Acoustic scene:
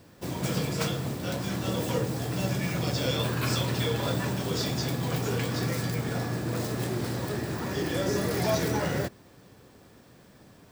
crowded indoor